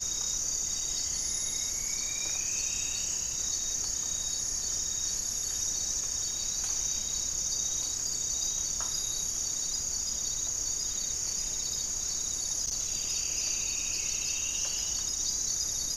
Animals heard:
Spot-winged Antshrike, Striped Woodcreeper, unidentified bird